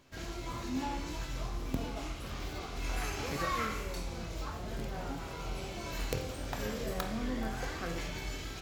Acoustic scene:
restaurant